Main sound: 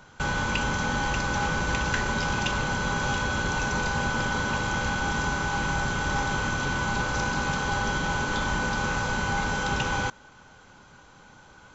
pump